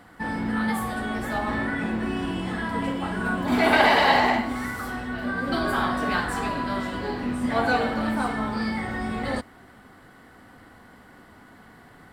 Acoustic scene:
cafe